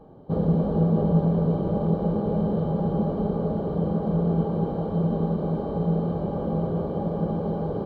Melodrone multisample 15 - Ice Drone - G#3
1.This sample is part of the “Melodrone multisample 15 - Ice Drone” sample pack. This is a more dark ambiance. Very slowly evolving atmosphere. The pack consists of 7 samples which form a multisample to load into your favorite sampler. The key of the sample is in the name of the sample. These Melodrone multisamples are long samples that can be used without using any looping. They are in fact playable melodic drones. They were created using several audio processing techniques on diverse synth sounds: pitch shifting & bending, delays, reverbs and especially convolution.
ambient, multisample, atmosphere, drone